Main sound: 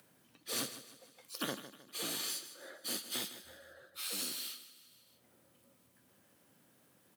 sniff